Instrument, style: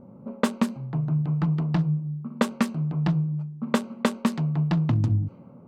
drum kit, neworleans